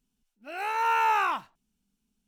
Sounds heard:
screaming, shout, human voice